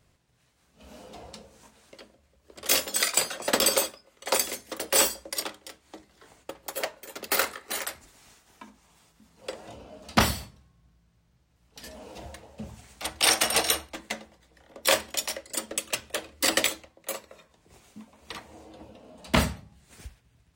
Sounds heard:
cutlery dishes, wardrobe drawer open close